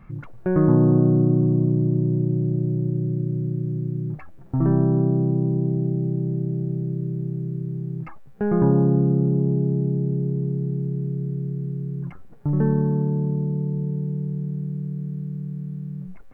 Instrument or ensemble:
electric guitar